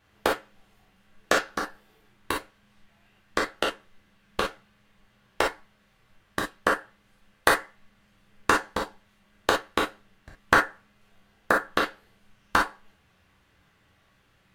Clapping hands
Rhytmic clapping of hands
Recorded with Zoom H1 with rycote windscreen
Manual level
LoCut OFF
claps, group, hand, smack